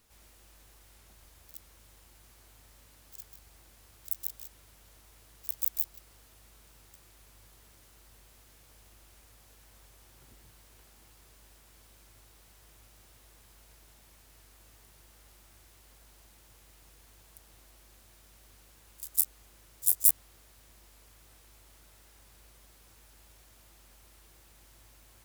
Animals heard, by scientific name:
Chorthippus vagans